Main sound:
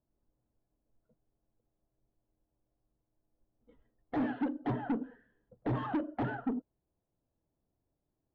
cough